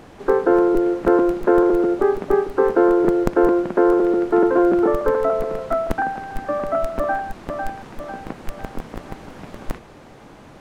Quilty's Old School Piano
A absolutely priceless piano line. This is one of my favorites. By me, might fit into a house song or something. Thanks for all the downloads :D
big-beat, piano, classic, house